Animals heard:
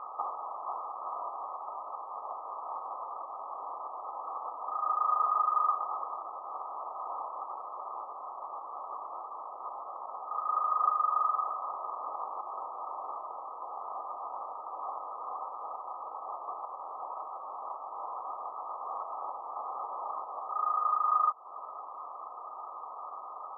Ovenbird, Red-eyed Vireo, unidentified bird